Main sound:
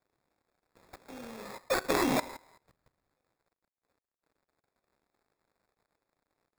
sneeze